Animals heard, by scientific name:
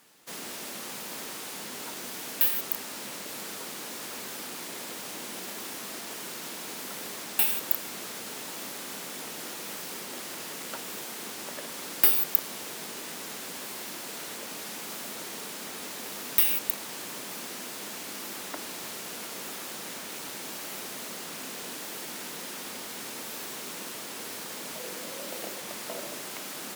Isophya modestior